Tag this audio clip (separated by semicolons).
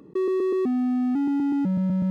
120; 8; bit; melody